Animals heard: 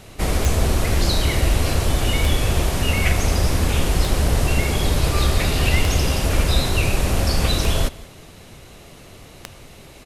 Gray Catbird